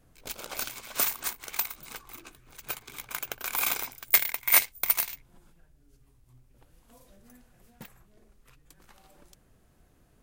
fondling a lot of nuts and bolts and dropping them into their plastic box
one in a series of recordings taken at a hardware store in palo alto.
nuts, bolts, hardware-store, plastic, dropping, metal, many-of-the-same-thing